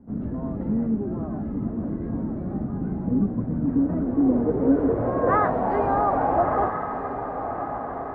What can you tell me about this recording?
0163 Shopping street 2 Myeong-dong
People in a shopping street. Walking and talking.
20120212
field-recording, korean, seoul, steps, korea, voice